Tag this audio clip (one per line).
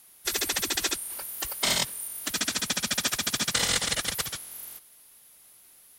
digital
electronic
freaky
glitch
lo-fi
modulation
noise
sci-fi
sound-design
strange
warp
weird